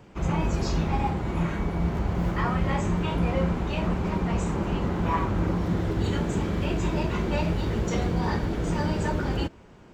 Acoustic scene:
subway